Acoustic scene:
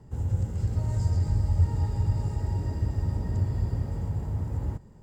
car